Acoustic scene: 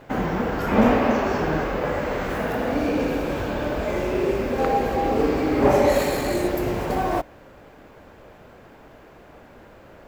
subway station